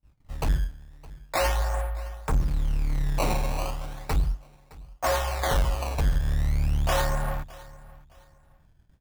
Drumloop Trap and Saw Bass Masterizer BPM 130.1
Drumloop, Rap, Trap